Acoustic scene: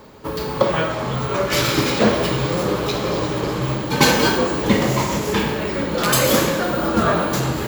cafe